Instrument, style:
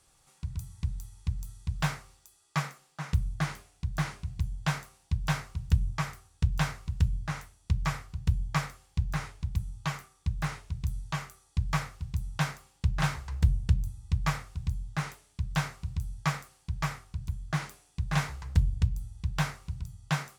drum kit, rock